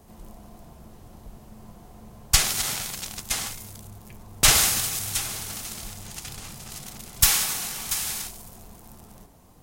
Single drops of water hitting a red hot frying pan. Some drops were let sizzle in the center of the pan. Others drops skittered, rolling off the edge of the pan while holding it upside down.
Recorded with an Audio Technica ShotGun Mic.
This is my first set of many recordings I plan to upload. In the future, I'll be more conscious of subtle sounds creeping in through the open window ;) The extraneous sounds in these recordings are minimal background noise I noticed after the recording. I'll search for tips on recording w/ shotgun mic and shoot for more pure sound for next upload.
water, hiss, boil, noise, snare, sizzle, beat